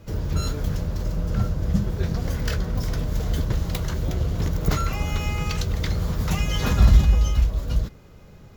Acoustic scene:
bus